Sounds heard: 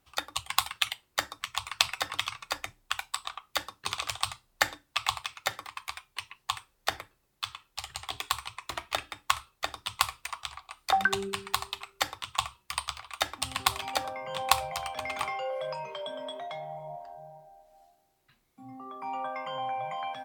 keyboard typing, phone ringing